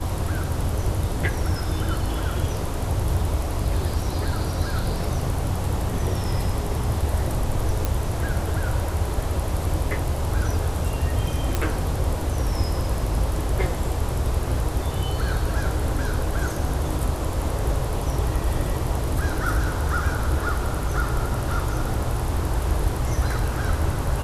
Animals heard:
American Crow, Eastern Kingbird, Red-winged Blackbird, Wood Thrush